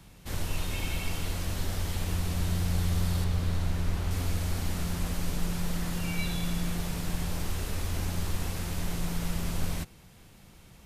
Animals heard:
Ovenbird, Wood Thrush